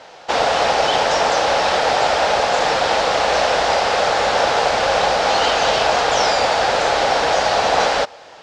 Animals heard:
Rose-throated Becard